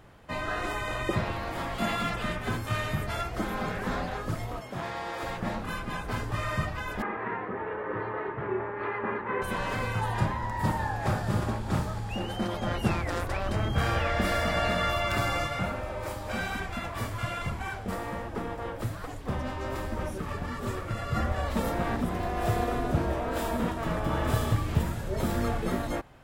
Recorded at the Denver St. Patrick's Day Parade with Sonic Studios DSM-6 microphones into a Sony PCM-M10.
parade, marching